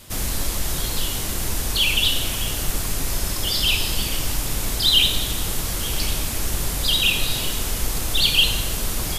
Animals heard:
Black-throated Green Warbler, Red-eyed Vireo